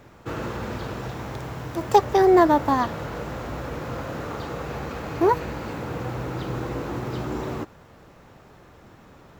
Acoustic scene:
residential area